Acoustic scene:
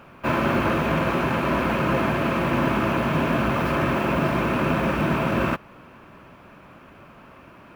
kitchen